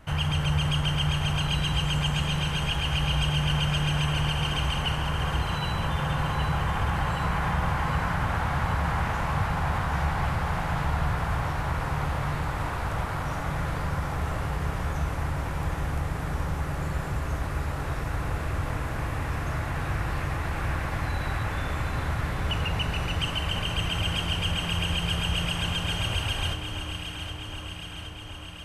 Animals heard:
Black-capped Chickadee, Northern Flicker